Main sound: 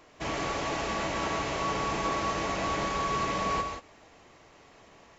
fan